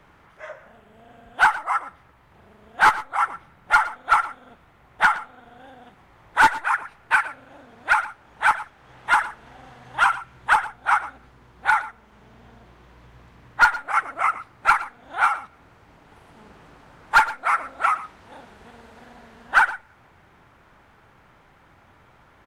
Ben Shewmaker - Noisy Dog
Noisy dog that used to live nearby
animals, dog